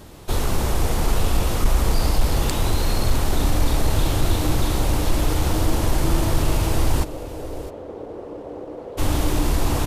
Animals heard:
Eastern Wood pewee, Ovenbird